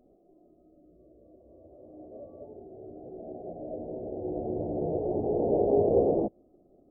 scifi starship
A sound created by processing random noises I recorded with a microphone. For me it sounds like a flying-by spaceship.
alien, ambient, engine, flyby, sci-fi, spaceship, starship